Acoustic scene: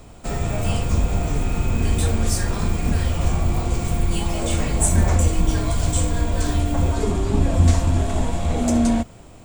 subway